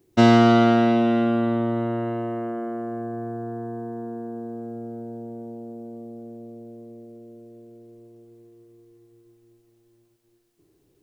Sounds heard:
keyboard (musical), musical instrument, music